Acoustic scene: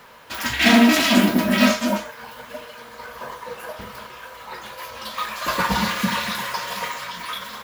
restroom